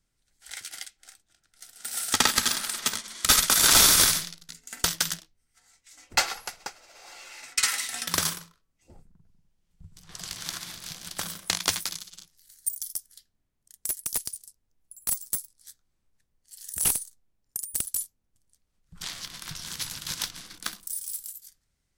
Dropping some mad cash. I drop some coins on a metallic surface, move them, do things to them, unspeakable things.
Recorded with Zoom H2. Edited with Audacity.
money, crash, bash, metal, roll, h2, drop, bashing, zoom, smash, dime, pling, fall, zoom-h2, falling, coins, contact, nickle, rolling, metallic, metals, bling